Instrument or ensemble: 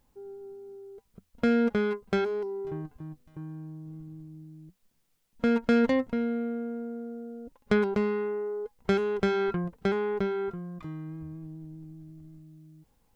acoustic guitar